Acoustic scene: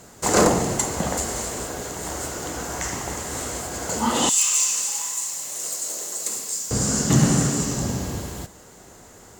elevator